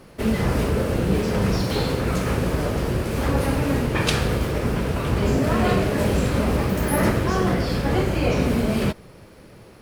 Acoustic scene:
subway station